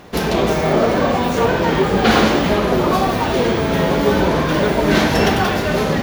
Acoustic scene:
cafe